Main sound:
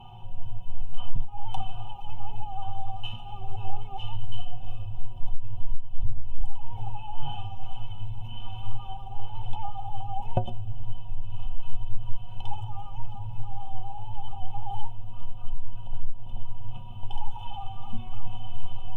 mosquito